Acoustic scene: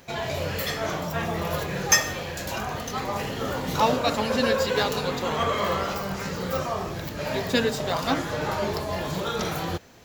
restaurant